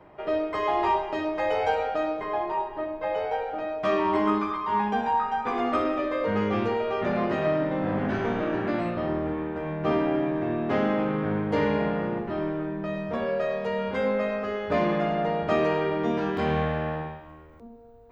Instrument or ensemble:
solo piano